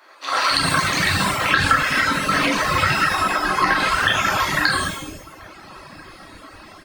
Kitchen-Sink-Drain-6
This is a stereo recording of me draining my kitchen sink. I filled my sink about half full (it is a dual, stainless steel sink). It was recorded with my Rockband USB Stereo Microphone. It was edited and perfected in Goldwave v5.55. I pulled the stopper from the sink, and within 5-8 seconds, a vortex forms, and the rest is history! This is gotta be one of my top 10 clearest recordings yet! Enjoy.
drain, gargle, glub, plug, plughole, sink, sqeal, squeally, vortex